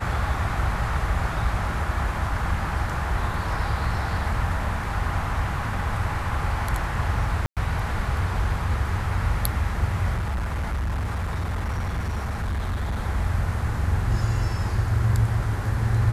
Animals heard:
Gray Catbird, unidentified bird